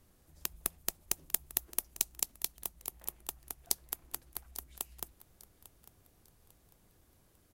Here are the sounds recorded from various objects.
france, lapoterie, mysounds, rennes